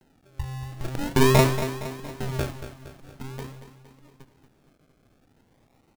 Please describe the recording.
Good day. This atmosphere, texture sound make by Synth1. Hope - you enjoy/helpful
effects, fx, gameaudio, gamesound, sfx, sound-design, sounddesign